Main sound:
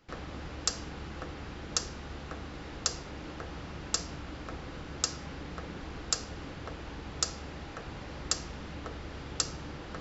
valve